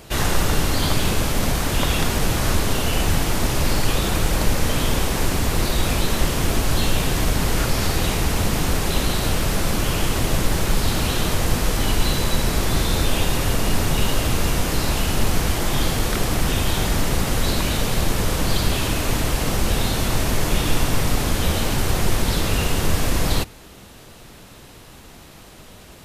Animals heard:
Red-eyed Vireo, White-throated Sparrow